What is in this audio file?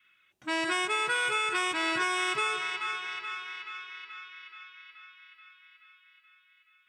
DW 140 AM LIVE MEL LICK
DuB HiM Jungle onedrop rasta Rasta reggae Reggae roots Roots
HiM, rasta